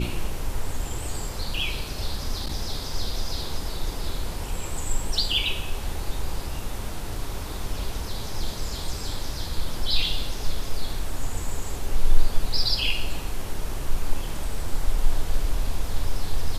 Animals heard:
Bay-breasted Warbler, Blue-headed Vireo, Ovenbird